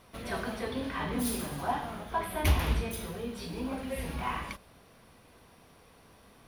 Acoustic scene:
restaurant